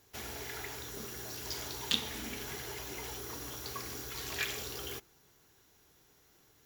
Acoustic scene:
restroom